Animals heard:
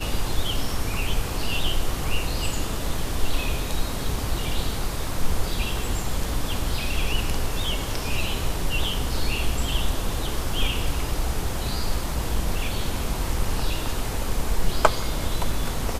Hermit Thrush, Red-eyed Vireo, Scarlet Tanager